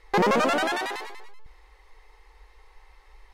Magic Spell 09
A spell has been cast!
This sound can for example be used in role-playing games, for example when the player plays as Necromancer and casts a spell upon an enemy - you name it!
If you enjoyed the sound, please STAR, COMMENT, SPREAD THE WORD!🗣 It really helps!
angel, bright, dark, fantasy, game, mage, magic, necromancer, rpg, shaman, sorcerer, spell, wizard